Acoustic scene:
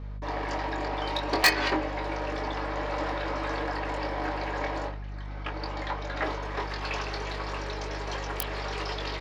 kitchen